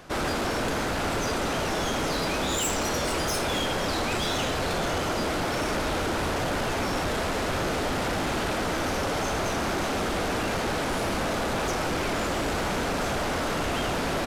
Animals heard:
Rufous-breasted Wren